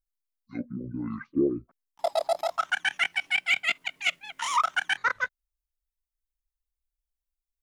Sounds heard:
laughter, human voice